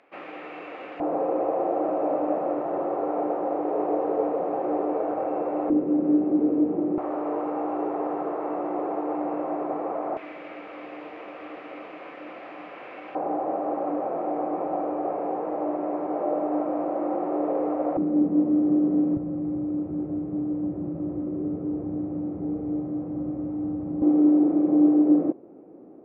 This is abstract background atmosphere. It *suggests* presence of many people, and busy place but it contains no voices.